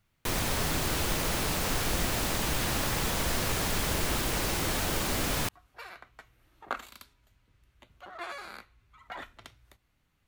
Squeaky Chair
A chair creaking with weight applied to it
wooden, chair, sitting, squeaky, creak, wood, squeak, creaky, sit, seat